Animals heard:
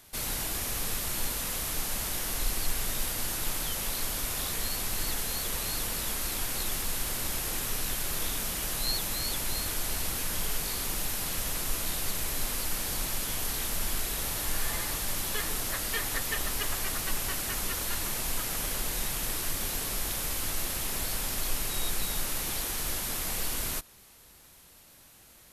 Erckel's Francolin, Eurasian Skylark